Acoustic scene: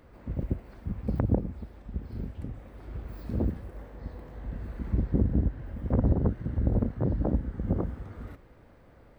residential area